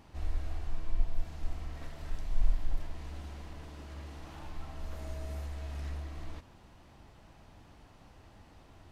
A digging machine in front of an appartment plowing the ground. Recorded using Røde NT1 with wind jammer.